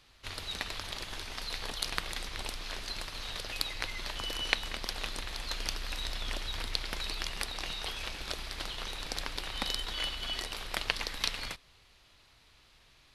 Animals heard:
Iiwi